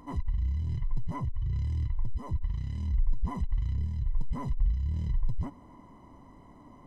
saw brain
bass, fx, reason, saw, woble